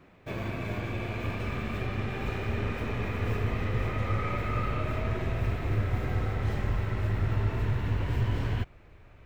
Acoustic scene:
subway station